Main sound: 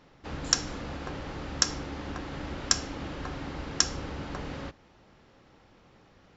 valve